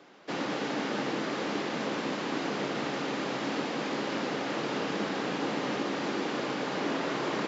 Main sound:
fan